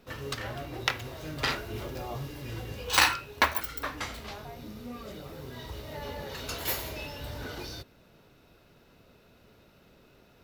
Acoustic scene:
restaurant